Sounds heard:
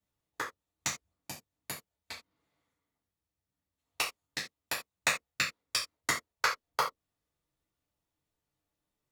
clapping, hands